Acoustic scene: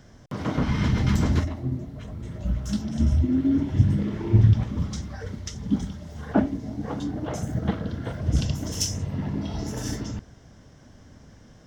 bus